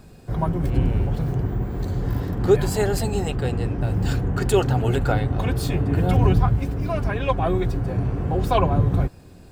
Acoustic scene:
car